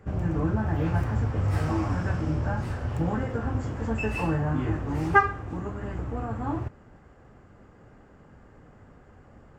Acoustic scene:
bus